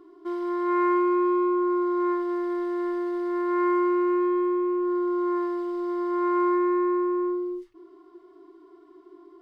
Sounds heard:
wind instrument and woodwind instrument, musical instrument, music